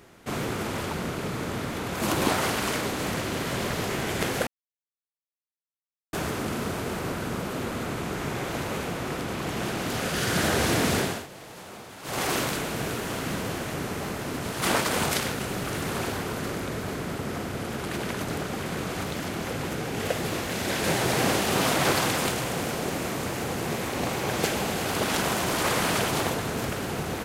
Ruby Beach on the Pacific Ocean, Olympic National Park, 20 August 2005, 8:10pm, standing on a rock 10ft into the water, 150yards from the woods, waves crashing on the rock